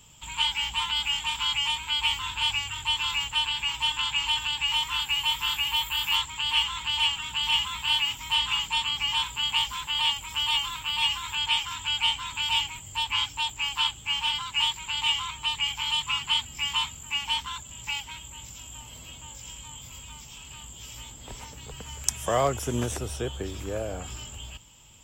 Loud Rhythmic Frogs
Loud, insane frogs in Pass Christian, Mississippi. They chirp in a rhythm that sounds almost like techno music. Loud, repetitive sounds that make you feel like you're going crazy. Recorded at very close range with my iPhone 8.